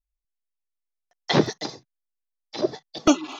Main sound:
cough